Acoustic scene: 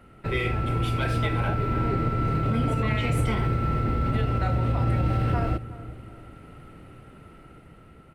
subway